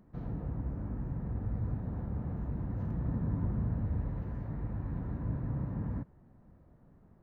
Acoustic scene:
car